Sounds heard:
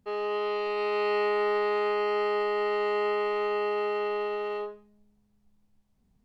bowed string instrument, musical instrument, music